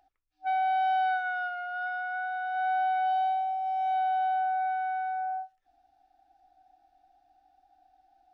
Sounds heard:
wind instrument and woodwind instrument, musical instrument, music